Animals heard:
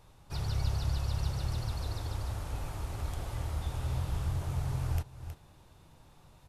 Swamp Sparrow